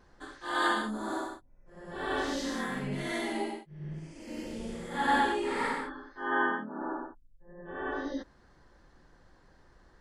A shuffled, looped and processed sample from the spectrum synth room in Metasynth. There original sample has been sped up, and the highs have been emphasized for a breathy effect. The original input was myself singing part of the song Hello by Dragonette.
dragonette, hiss, spectrum-synthesizer, loop, metasynth, processed-voice, voice, female-voice, voice-sample